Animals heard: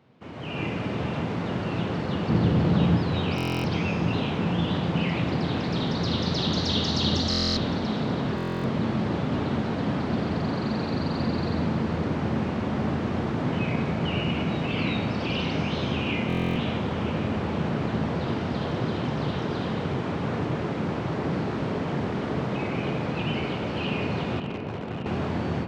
American Robin, Black-throated Blue Warbler, Ovenbird, Pine Warbler, Scarlet Tanager